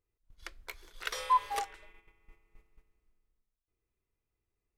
Cuckoo Clock, Single, A
Raw audio of an antique cuckoo clock chirping at the half-hour. The recorder was held about 15cm away from the clock.
An example of how you might credit is by putting this in the description/credits:
The sound was recorded using a "H1 Zoom recorder" on 22nd July 2017.
clock, cuckoo, strike, time